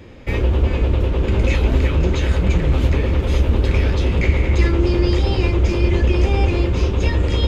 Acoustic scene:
bus